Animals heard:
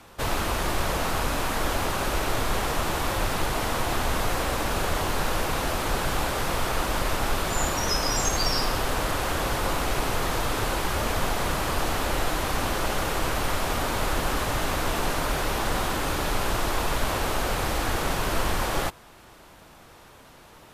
Brown Creeper